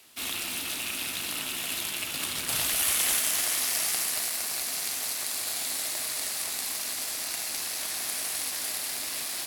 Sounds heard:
frying (food), domestic sounds and home sounds